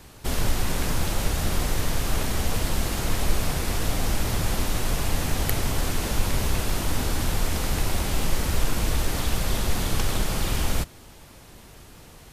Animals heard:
Ovenbird